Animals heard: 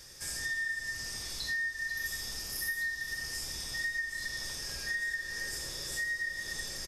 Little Tinamou